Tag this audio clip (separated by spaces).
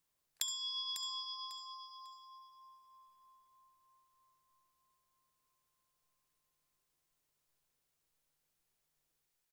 bell bright hand instrument percussion